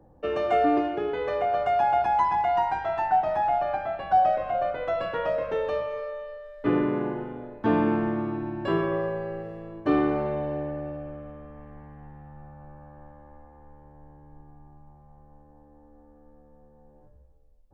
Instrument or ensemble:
solo piano